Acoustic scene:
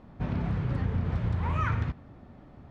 residential area